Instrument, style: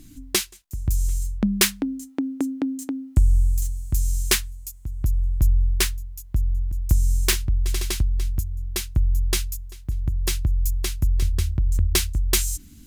drum kit, funk